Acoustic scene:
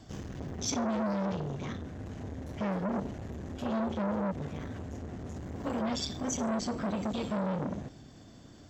bus